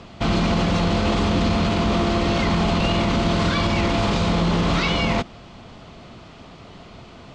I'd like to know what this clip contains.
delaware approachingshore
Getting closer to Delaware on the Cape May-Lewes Ferry heading south recorded with DS-40 and edited in Wavosaur.